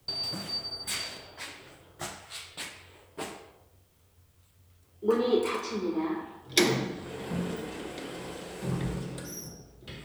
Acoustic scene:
elevator